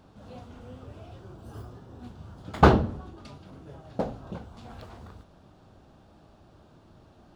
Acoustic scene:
crowded indoor